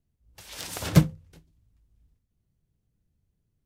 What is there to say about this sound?
umbrella open
an umbrella being opened